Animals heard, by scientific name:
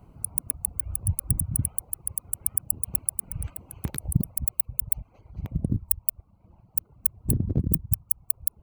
Decticus albifrons